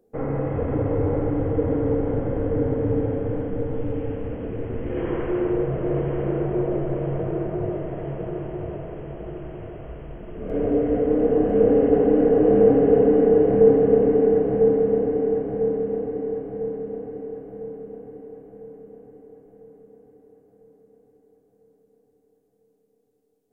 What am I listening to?
The original recording was actually a herd of sheep that I recorded for a Bible Project. A few changes in Audacity developed what can only be described as spooky. My six year old would not stay in the same room when it was played.